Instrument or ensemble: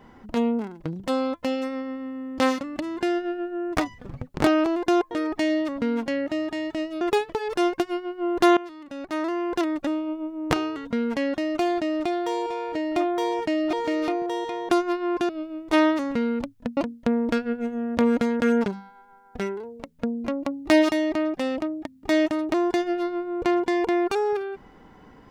acoustic guitar